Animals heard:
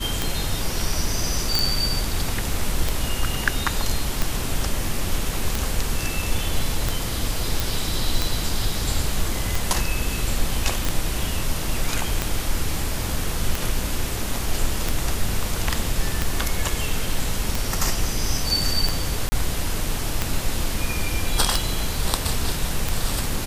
Black-throated Green Warbler, Hermit Thrush, Ovenbird, Scarlet Tanager